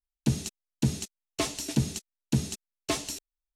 Old skool jungle break with a dancehall feel.